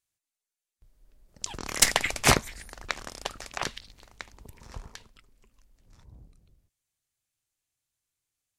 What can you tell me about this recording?
A short sound of a bone ripped apart.
accident, bone, break, breaker, crack, crunsh, flesh, fracture, gore, nasty, rip, wet